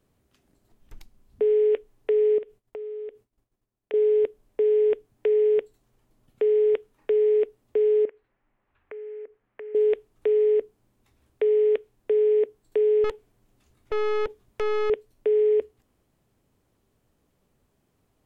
I tried to Call a friend an recorded the Signal-Sound.
Busy-Signal, Call, Handy